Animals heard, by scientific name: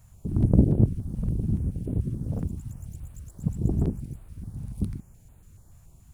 Pholidoptera aptera